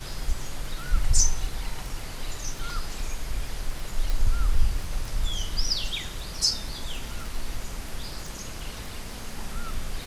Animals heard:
Rufous-breasted Wren, Rufous-capped Warbler